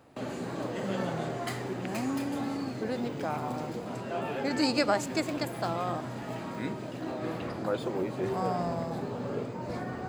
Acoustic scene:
crowded indoor